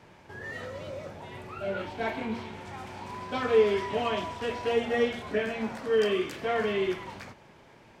Announcer at a rodeo competition, ending with nice announcement for lady to please meet her family at the VCU tent.